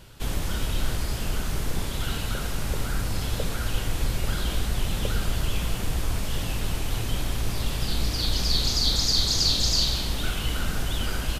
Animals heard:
American Crow, Ovenbird, Red-eyed Vireo